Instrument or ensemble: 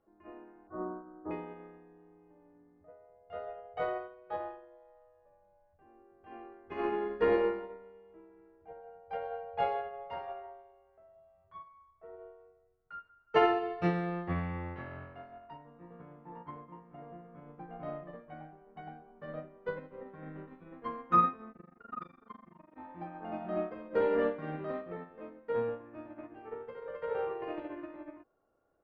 solo piano